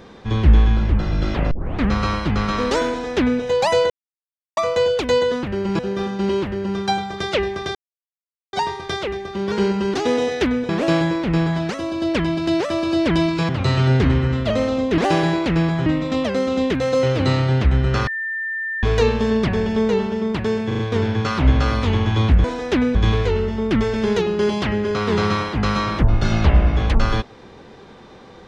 Piano with The Bends
This is a melody i wrote in piano-roll, underneath .
looking for variations i sent the score to FLP Studio's RIFF Machine and
this is a version it spit-out. lol,, its so weird and strange.... GOOD!!
bend, concert-grand, drama, melody, piano